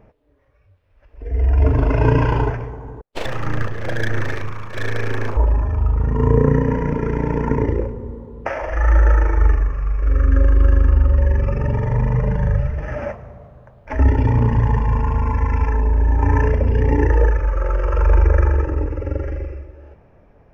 Playing around with voices.